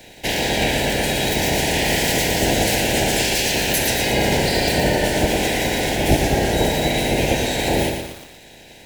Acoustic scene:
subway station